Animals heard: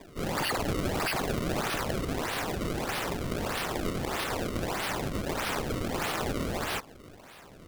Black-throated Blue Warbler, Northern Parula